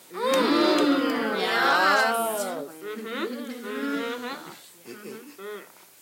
Murmur 3 approval
Small crowd murmuring with approval